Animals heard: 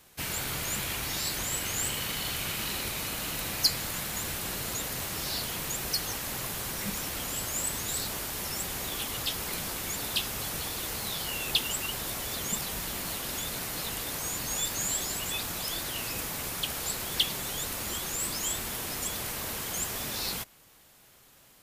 Red-cheeked Cordonbleu